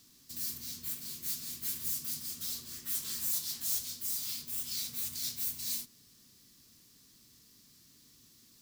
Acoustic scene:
restroom